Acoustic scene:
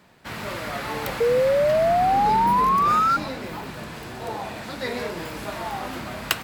restaurant